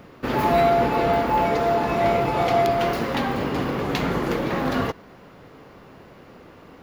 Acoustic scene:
subway station